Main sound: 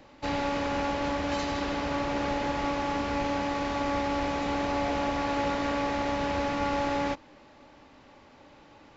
fan